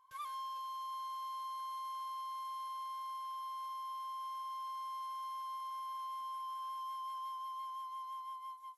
Flute Dizi C all notes + pitched semitones